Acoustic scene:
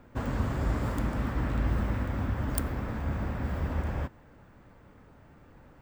residential area